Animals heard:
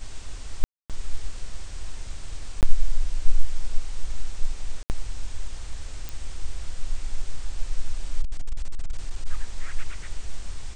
Band-rumped Storm-Petrel